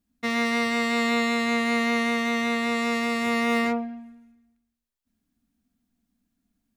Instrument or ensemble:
cello